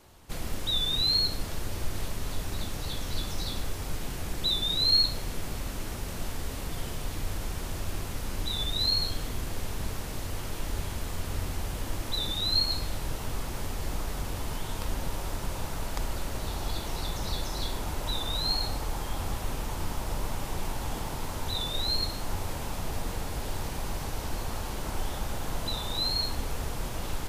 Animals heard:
Blue-headed Vireo, Eastern Wood pewee, Ovenbird